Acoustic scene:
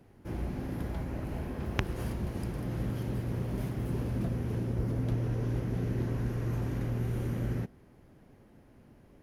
subway